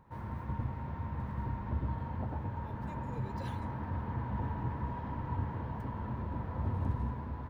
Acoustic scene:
car